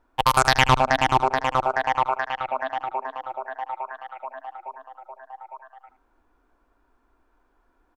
its a keeper
acid fx sweep